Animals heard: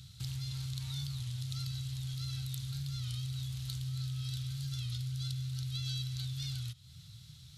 Canada Goose, Red-winged Blackbird